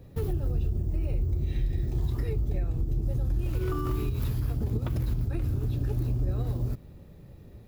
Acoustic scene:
car